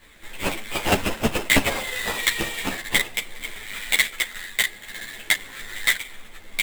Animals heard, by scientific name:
Dendropsophus minutus, Leptodactylus podicipinus, Phyllomedusa sauvagii, Physalaemus albonotatus, Pithecopus azureus